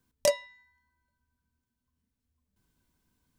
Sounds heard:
dishes and pots and pans, domestic sounds and home sounds